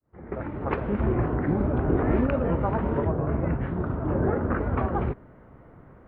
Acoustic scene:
park